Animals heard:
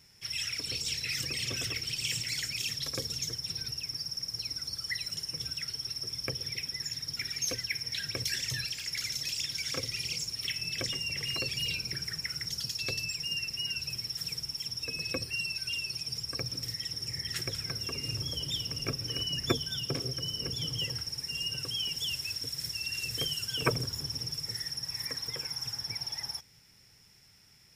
Dideric Cuckoo, White-browed Sparrow-Weaver